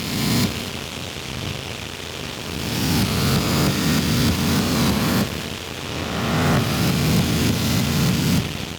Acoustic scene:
kitchen